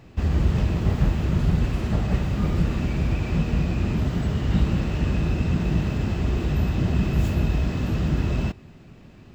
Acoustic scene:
subway